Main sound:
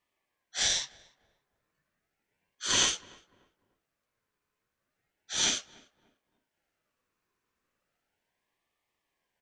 sniff